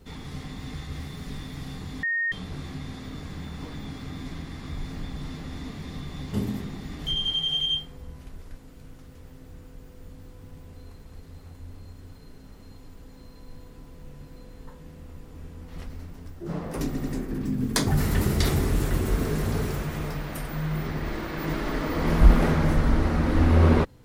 subjetive transit from apartment door to elevator to lobby.